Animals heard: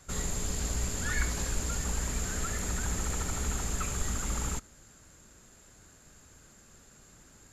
Gray-headed Chachalaca, Hoffmann's Woodpecker